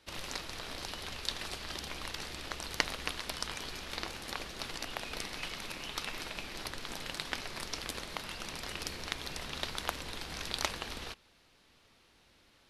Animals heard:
Red-billed Leiothrix